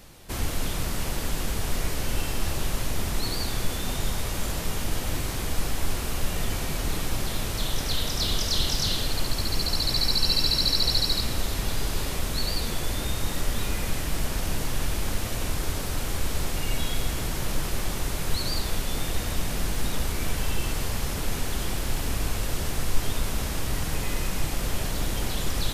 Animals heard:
Eastern Wood pewee, Ovenbird, Pine Warbler, Wood Thrush